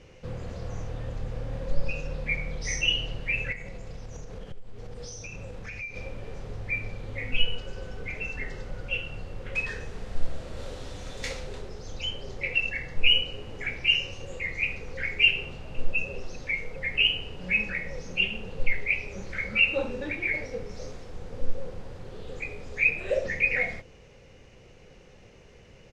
A bird at baro hotel
A bird in the morning in Adis Abeba, other around, one-off voices and cars. 2009.